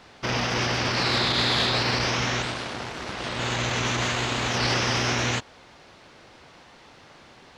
Radio Noise 1
Some various interference and things I received with a shortwave radio.
Noise, Radio-Static, Static, Radio, Interference